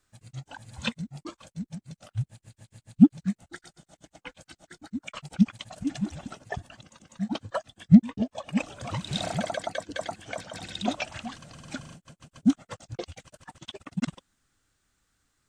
This is a processed waveform of water. I made it with fruity loops granulizer. Enjoy :)